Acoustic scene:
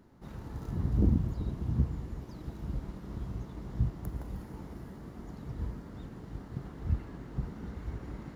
residential area